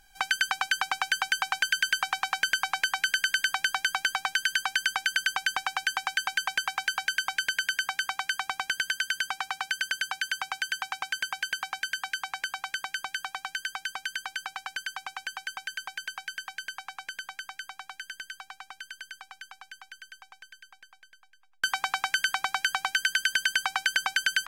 Acid NordLead 3
3, nordlead